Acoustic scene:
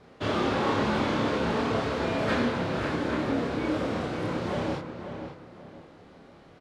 subway station